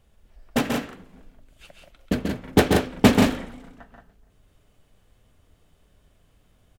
Mlácení do skříně
Sound, which you can hear, when somebody has got problems with PC
cage, PC, Rage, sounds